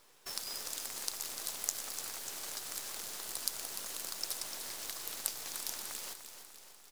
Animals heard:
Black-throated Green Warbler